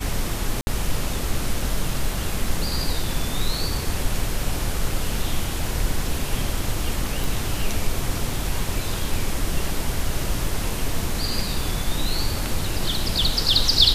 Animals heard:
Eastern Wood pewee, Ovenbird, Red-eyed Vireo, Scarlet Tanager